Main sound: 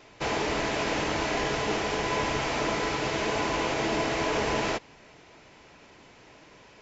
fan